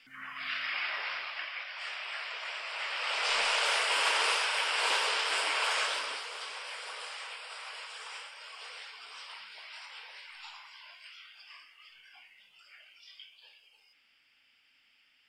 empty-toilet-cistern
Empty the toilet cister. Water sound.
cadena, empty